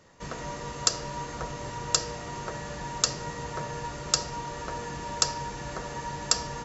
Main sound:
valve